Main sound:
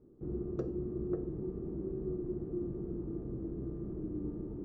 valve